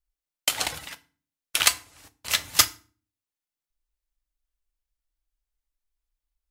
mp7 reload sound
reload sound of the mp7 smg
mp7, reload, rifle